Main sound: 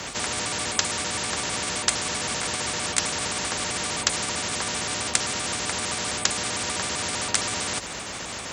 valve